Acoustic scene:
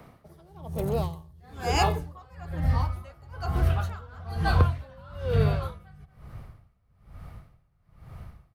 crowded indoor